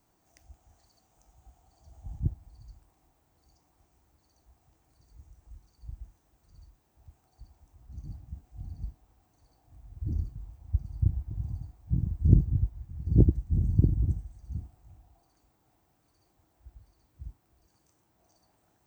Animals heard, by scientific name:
Gryllus pennsylvanicus